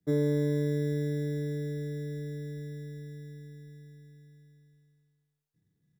Second octave note.